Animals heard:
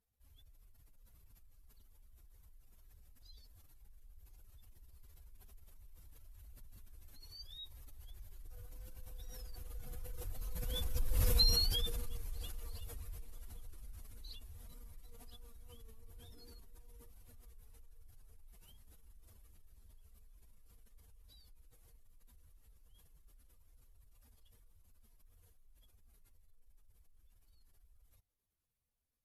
Hawaii Amakihi, House Finch